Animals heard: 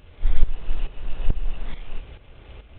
Purple Finch